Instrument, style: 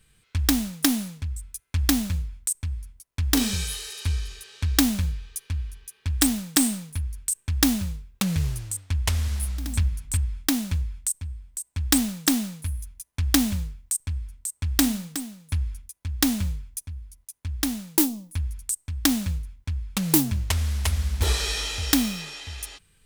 drum kit, neworleans